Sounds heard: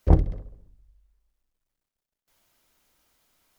knock, door, domestic sounds and home sounds